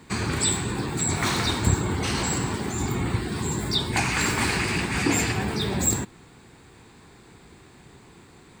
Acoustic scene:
park